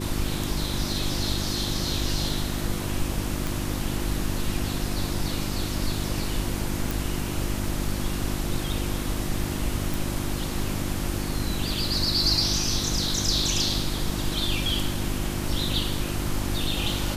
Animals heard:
Black-throated Blue Warbler, Ovenbird, Red-eyed Vireo